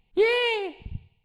Funny Cheering Shout
A funny cheery sound of a creature that had success / was rescued